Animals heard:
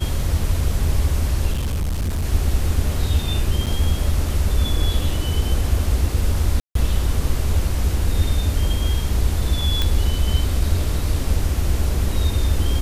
Black-capped Chickadee, Ovenbird, Red-eyed Vireo